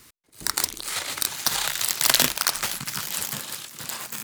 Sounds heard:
crushing